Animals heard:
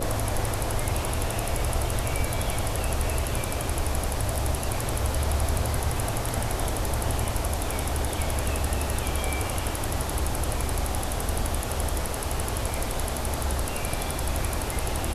Baltimore Oriole